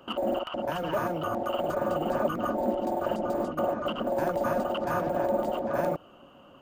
Bed of shuffling static with pulses of throaty mid-lo bass purr inter spaced with male vocal fragment saying "and"
FX: